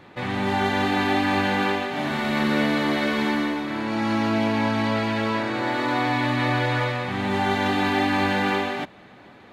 Strings 8 bar 140bpm *1
Rather imposing string loop for your consumption